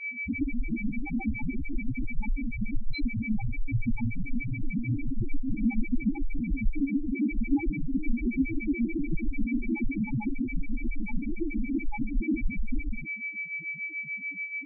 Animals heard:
Black-throated Blue Warbler, Eastern Wood pewee, Ovenbird, Red-eyed Vireo